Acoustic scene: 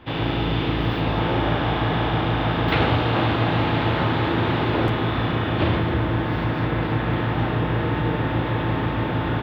subway